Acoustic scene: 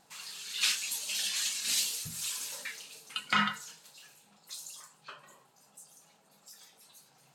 restroom